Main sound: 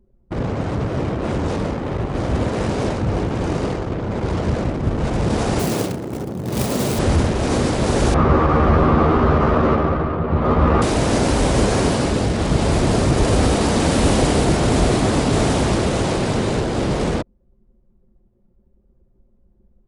wind